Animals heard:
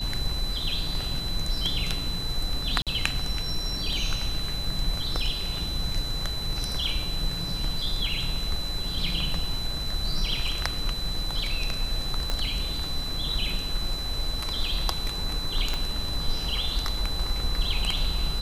Black-throated Green Warbler, Pine Warbler, Red-eyed Vireo